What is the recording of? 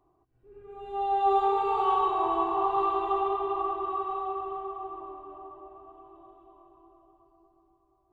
A short choral sample. Part of my atmospheres and soundscapes pack which is designed for use as intros/fills/backgrounds etc.
ambience, atmosphere, choir, choral, church, electro, electronic, music, processed, synth, voice